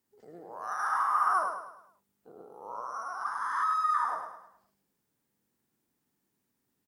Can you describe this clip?
I dont'n know what it can be, maybe monster of little dino?
cheep, female, dino, screech, dinosaur, basilisk, monster, squawk, croak